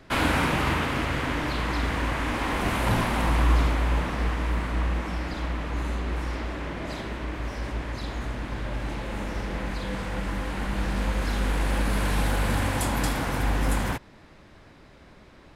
0219 Street Gran Teatro
Traffic and birds. Some people walking and talking in Spanish.
20120324
birds, field-recording, traffic, voice, spanish, caceres, spain, footsteps